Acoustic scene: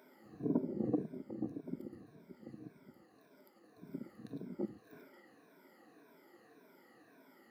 residential area